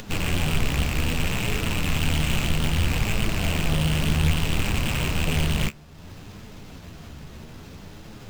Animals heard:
Red-breasted Nuthatch